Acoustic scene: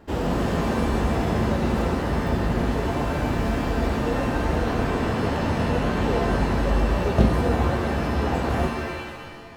street